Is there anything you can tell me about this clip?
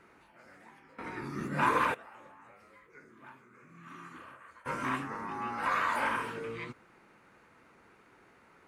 Zombie Group 8B
Multiple people pretending to be zombies, uneffected.